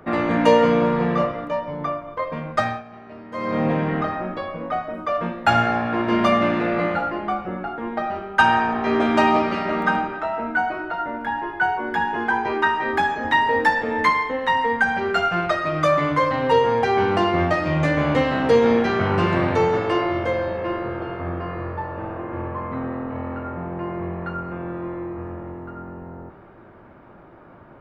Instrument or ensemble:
solo piano